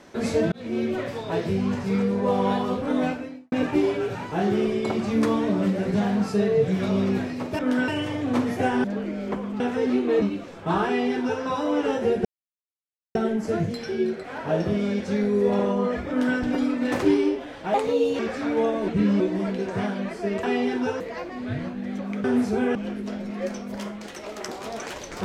Sct Hans irish song 2012-06-23
The celebration of mid summer continues inside a large tent, where two musicians entertain with some very nice irish folk music.